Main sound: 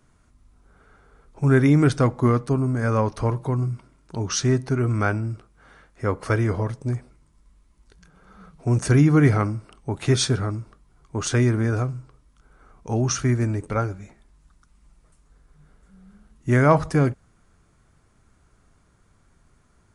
speech